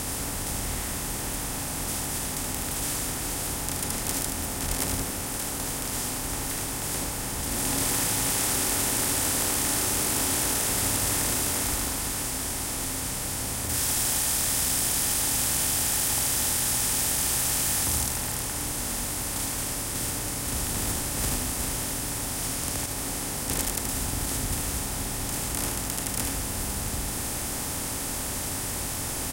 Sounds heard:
door open close, footsteps, running water, toilet flushing